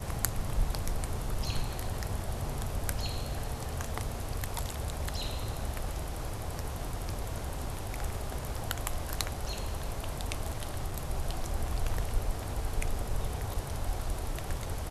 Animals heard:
American Robin